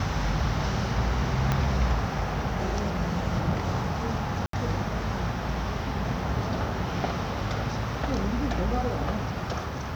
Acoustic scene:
residential area